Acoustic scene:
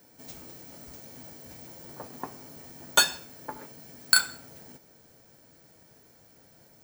kitchen